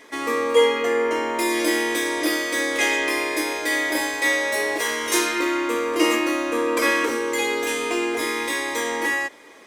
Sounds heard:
harp, musical instrument, music